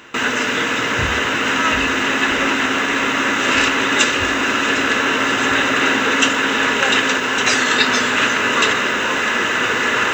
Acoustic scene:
bus